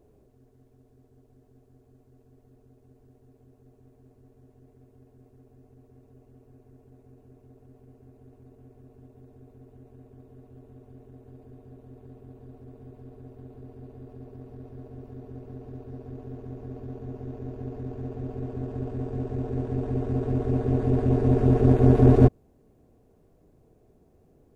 A sort of kind of space truck sounding thing I created in Adobe audition.